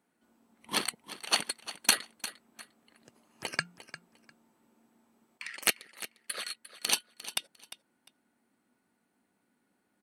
Opening and closing a whiskey bottle